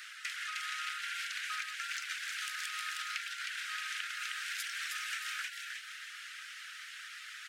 BULLDOZER EXCAVATOR Working
BULLDOZER EXCAVATOR BULL DOZER BACKHOE CONSTRUCTION debris removal BACKUP BEEP, good stereo recording of debris being removed.
EXCAVATOR, workers, debris, BEEP, BACKHOE